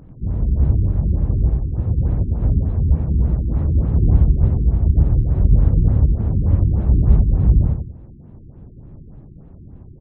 Thats it! Just wind. Ok, fine, there's a bird somewhere before the first minute too. Mild to medium intensity gusts, constant and regular.
Recorded with a NTG3 on a MixPre6 and of course wind protection, but not that much.